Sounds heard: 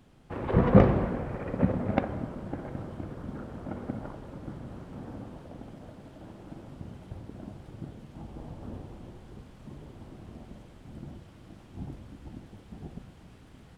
thunder, rain, water, thunderstorm